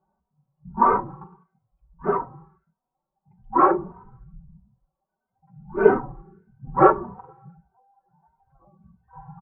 Diferent rodes whooshing the air
swoosh, swosh, whoosh